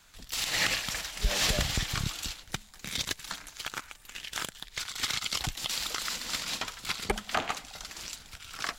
I recorded this sound back in 2002. Moving ice around with our arms. Some talking from my friend and I a little.
crunching, ice, sturring, mixing